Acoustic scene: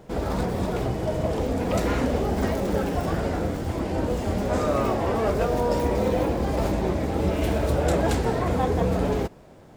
crowded indoor